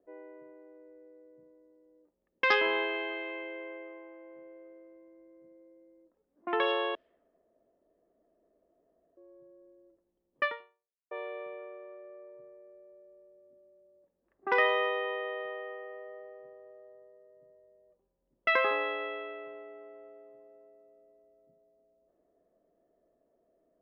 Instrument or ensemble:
electric guitar